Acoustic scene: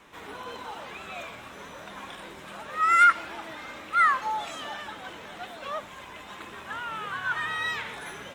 park